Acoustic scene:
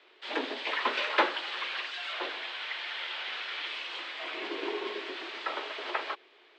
kitchen